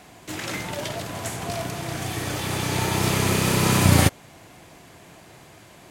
Rural outdoor ambience, afternoon light wind vehicles pass bys and distant loudspeaker
An afternoon recording in a small rural place in Kolkata, India. Some loudspeaker song was heard from a distance.
Recorded with Zoom H5
field-recording, birds, ambience